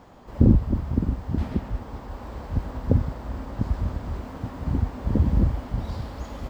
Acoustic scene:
residential area